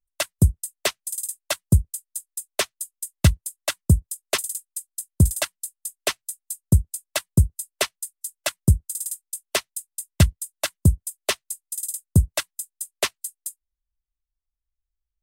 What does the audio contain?
Hip-Hop Drum Loop - 138bpm
Hip-hop drum loop at 138bpm
clap, drum, drum-loop, drums, hat, hip-hop, hip-hop-drums, loop, percussion, rap